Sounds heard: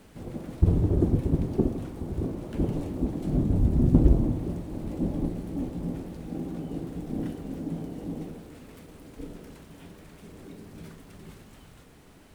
thunder, thunderstorm